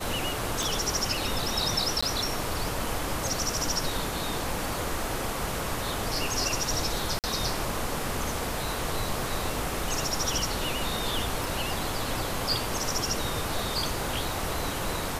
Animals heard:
Dusky Flycatcher, Fox Sparrow, MacGillivray's Warbler, Mountain Chickadee, Mountain Quail, Western Tanager